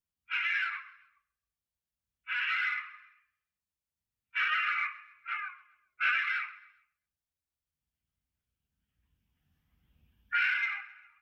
Fox Screams
The sound of a wild fox screaming in our neighborhood in the middle of the night. This could be used as a pained yell of some sort. This sound is a part of the Screaming/Vocal Horror pack.